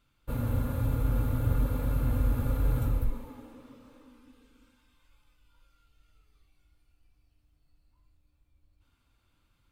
Oil burner shutdown
Shutdown of an oil burner used in central heating systems.